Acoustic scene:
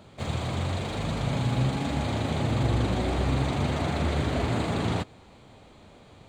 street